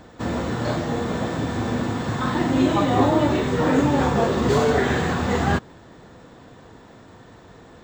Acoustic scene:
cafe